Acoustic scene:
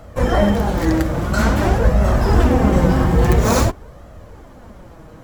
restaurant